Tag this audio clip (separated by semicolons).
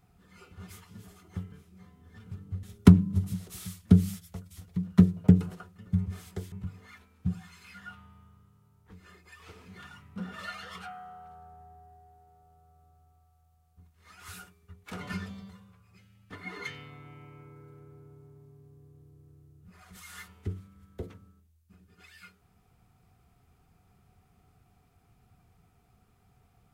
acoustic; cello; foley; grab; grabbing; guitar; handling; hollow; instrument; knock; knocking; manipulation; moving; piccolo; rub; rubbing; strings; violin; wood